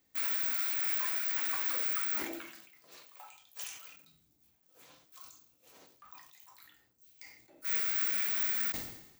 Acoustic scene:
restroom